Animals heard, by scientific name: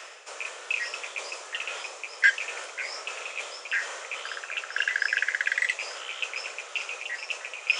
Boana bischoffi, Boana leptolineata, Scinax perereca, Sphaenorhynchus surdus